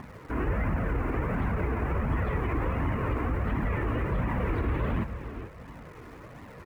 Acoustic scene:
street